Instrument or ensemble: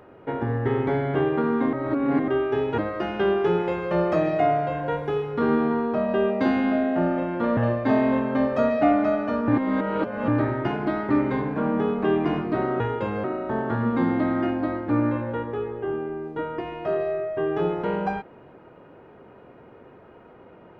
solo piano